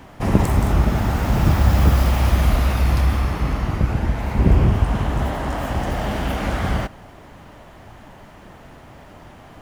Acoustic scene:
street